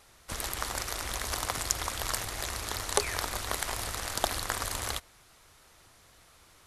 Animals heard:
Veery